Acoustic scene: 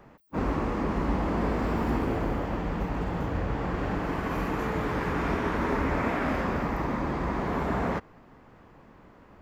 street